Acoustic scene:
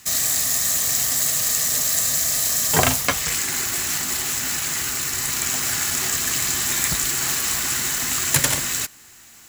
kitchen